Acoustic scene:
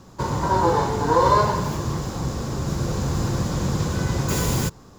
subway